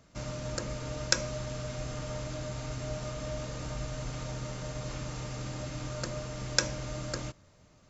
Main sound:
valve